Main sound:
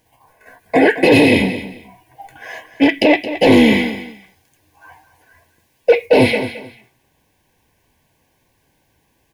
throat clearing